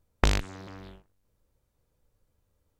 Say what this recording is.
sherman cable94
I did some jamming with my Sherman Filterbank 2 an a loose cable, witch i touched. It gave a very special bass sound, sometimes sweeps, percussive and very strange plops an plucks...
ac, analog, analouge, cable, current, dc, electro, fat, filter, filterbank, noise, phat, sherman, touch